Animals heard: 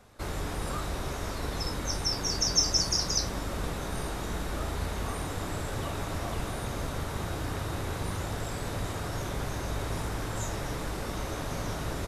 Slate-throated Redstart